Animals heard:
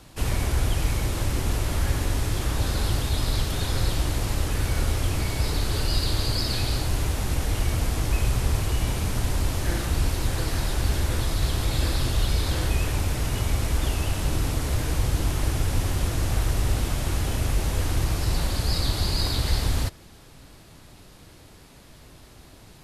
Common Yellowthroat